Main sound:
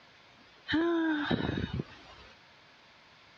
sigh